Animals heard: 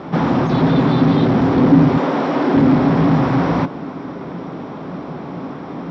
Black-capped Chickadee